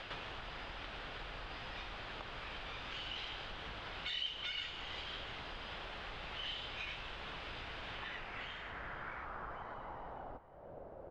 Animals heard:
Crimson-fronted Parakeet